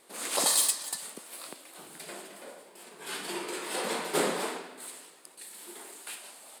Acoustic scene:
kitchen